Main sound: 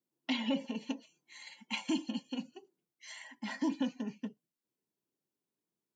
laughter